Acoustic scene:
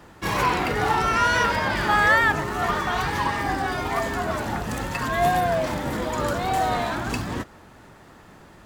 park